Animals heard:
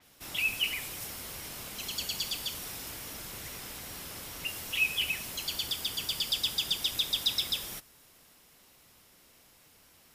Common Bulbul, Mariqua Sunbird